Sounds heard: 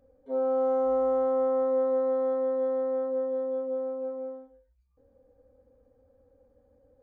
wind instrument and woodwind instrument, musical instrument, music